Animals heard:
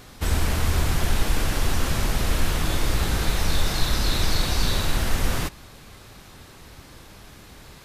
Ovenbird